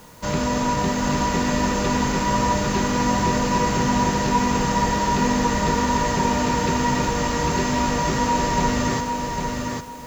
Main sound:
slide rail